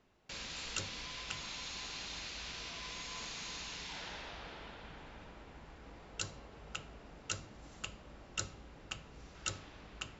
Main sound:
valve